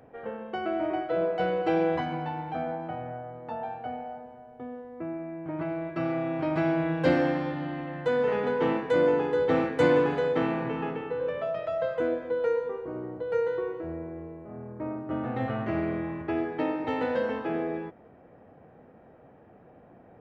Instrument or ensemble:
solo piano